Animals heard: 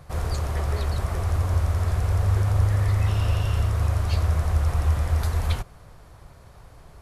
Red-winged Blackbird